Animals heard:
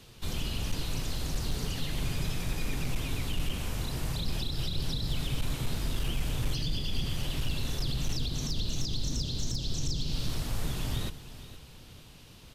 American Robin, Mourning Warbler, Ovenbird, Red-eyed Vireo